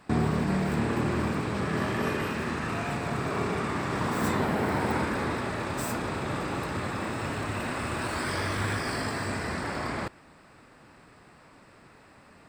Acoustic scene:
street